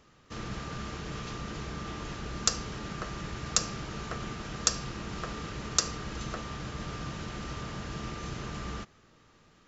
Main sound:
valve